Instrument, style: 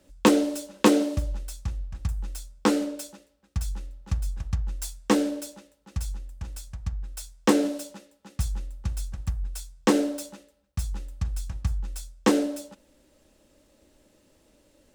drum kit, hiphop